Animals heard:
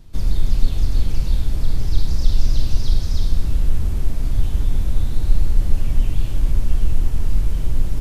Black-throated Blue Warbler, Black-throated Green Warbler, Ovenbird, Red-eyed Vireo